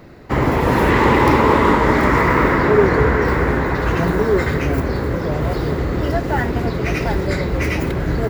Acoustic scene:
residential area